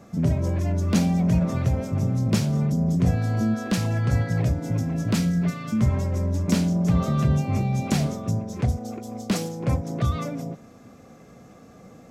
groove rhodes
An idea that didn´t make the final cut using guitar and rhodes.
naumusiclab
hip-hop, loop